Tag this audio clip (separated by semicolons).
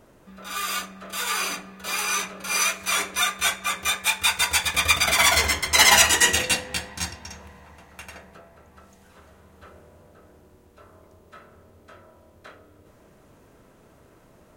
fx; sound-effect; piano; acoustic; effect; sound; industrial; horror; soundboard